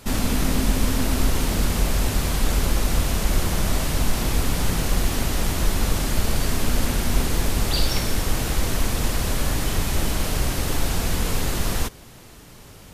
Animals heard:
Acadian Flycatcher